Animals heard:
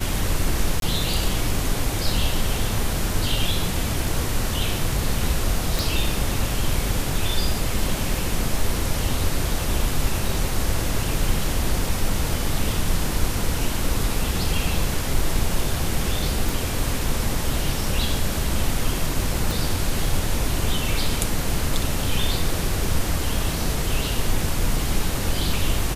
Red-eyed Vireo